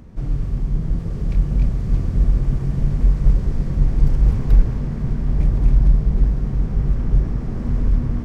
LR REAR INT CAR DRIVING SUMMER EVE WINDOW OPEN CRICKETS
This a summer evening recorded from the interior of a driving car with the windows open. This was recorded with an H2 in 4 channel mode. This is the rear pair.